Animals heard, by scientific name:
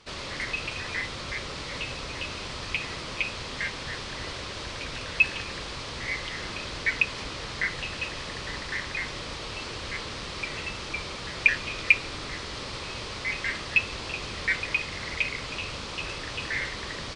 Boana bischoffi, Sphaenorhynchus surdus